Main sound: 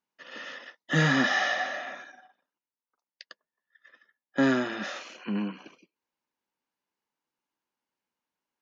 sigh